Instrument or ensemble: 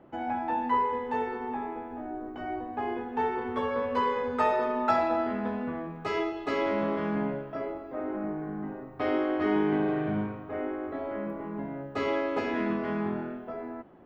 solo piano